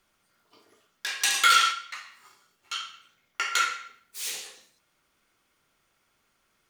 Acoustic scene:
restroom